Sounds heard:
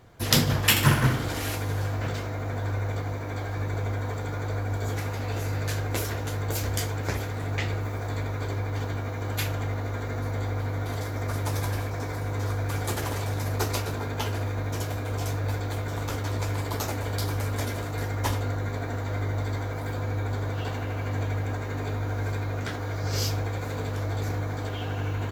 footsteps, keyboard typing, microwave, window open close